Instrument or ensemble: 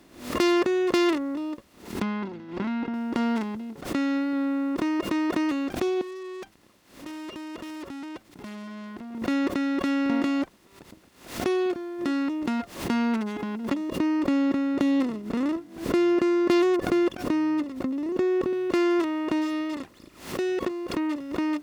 acoustic guitar